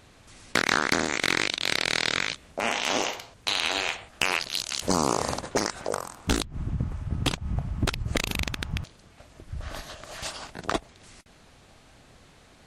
musical farts
If I could only hit the high notes!